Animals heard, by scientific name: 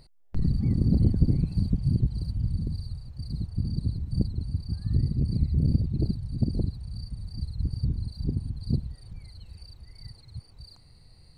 Gryllus campestris